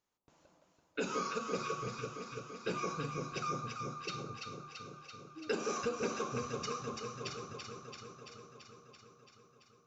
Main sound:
cough